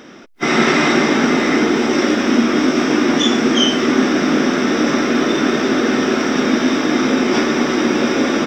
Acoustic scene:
subway